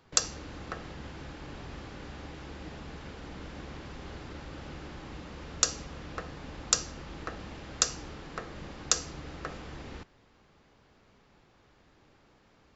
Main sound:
valve